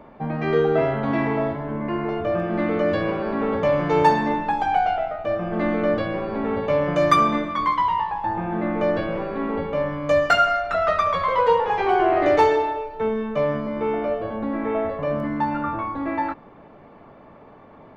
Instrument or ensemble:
solo piano